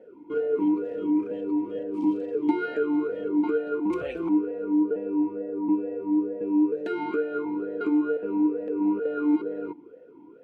The end of one of my original songs called "I Still Dream". Plenty of warping and pitch shifting can be heard.